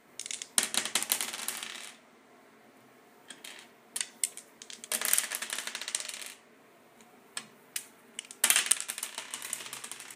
DiceRollingSounds Percentile
This file contains the sounds of percentile dice (pair of d10's) not included in other files for the set.
Dice rolling sounds. Number of dice: 1, 5, and 10+ samples. Type of dice: d2 (coin), d4, d6, d8, d10, d12, d20, d100 (two d10's). Rolling surfaces: wood, tile, and glass.
d100, dice, die, game, roll, rolling, rpg, throw, throwing